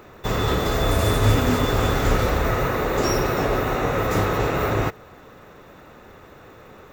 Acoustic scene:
elevator